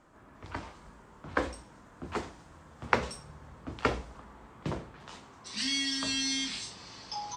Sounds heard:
footsteps, phone ringing